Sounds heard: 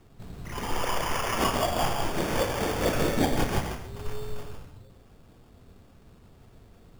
bird, wild animals, animal